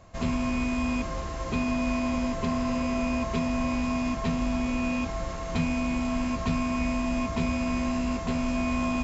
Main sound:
slide rail